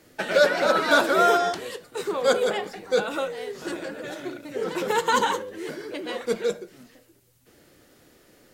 Laugh 4 among themselves
Small audience laughing mildly to themselves
theater, theatre, studio, audience, group, laughing, laughs, laugh, crowd